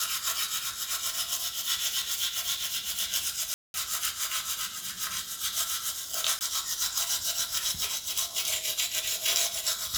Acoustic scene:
restroom